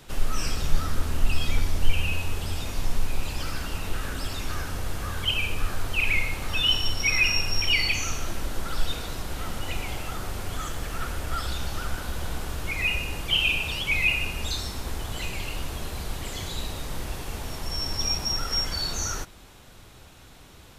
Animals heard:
American Crow, American Robin, Black-throated Green Warbler